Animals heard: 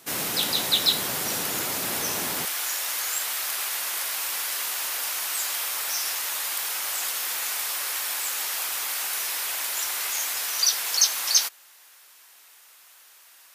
Scarlet-chested Sunbird